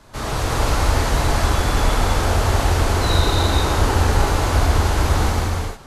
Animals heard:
Black-capped Chickadee, Red-winged Blackbird